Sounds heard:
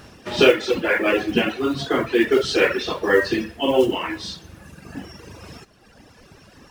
subway and metro and underground, human voice, rail transport, vehicle